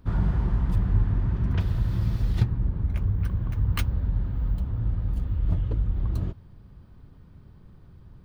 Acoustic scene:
car